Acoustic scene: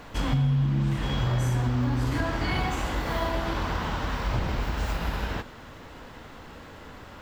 cafe